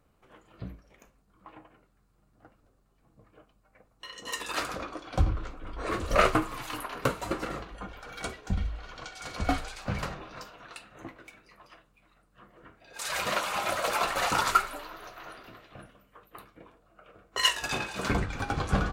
Ice Cubes And Water In Metal Sink
I needed a sound effect for an audio project, specifically the sound of someone moving around in a bathtub full of water and ice.
Being too lazy to go out and get a carpload of ice cubes, I raided the ice-maker in the refrigerator and built up a stockpile, then dumped them all into the metal kitchen sink, added some water and a few empty ice cube trays for flavor, and stirred them about using a glass mixing bowl and a wooden spoon.
stirring, moving, water, sink, ice, metal